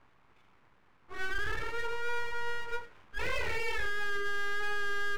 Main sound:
sigh